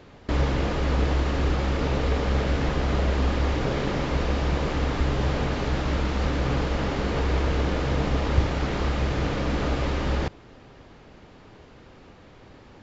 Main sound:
fan